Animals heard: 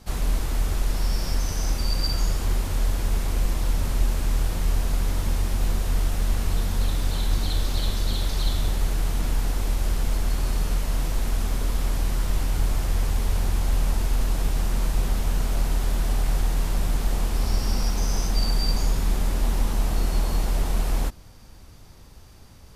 Black-throated Green Warbler, Ovenbird